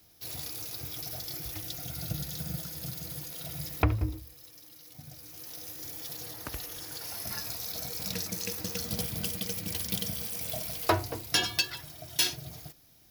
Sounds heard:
cutlery dishes, running water